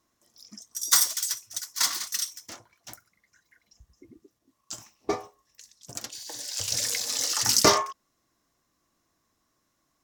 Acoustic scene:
kitchen